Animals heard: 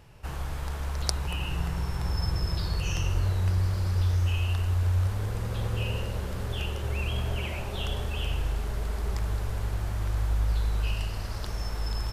Black-throated Blue Warbler, Black-throated Green Warbler, Scarlet Tanager